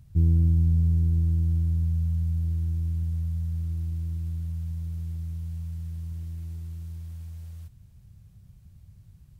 Tape Bass 8
Lo-fi tape samples at your disposal.